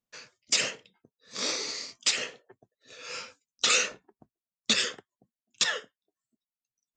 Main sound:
sneeze